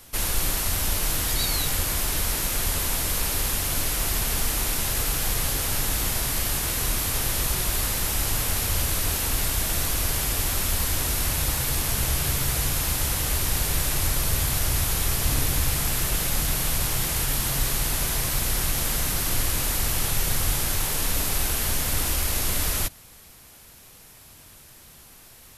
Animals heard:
Hawaii Amakihi